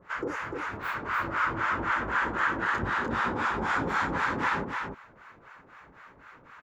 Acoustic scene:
street